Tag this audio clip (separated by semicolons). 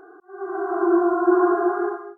sonification; moan; spectral; ominous; csound